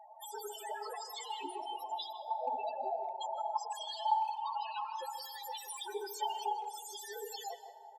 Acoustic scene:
restroom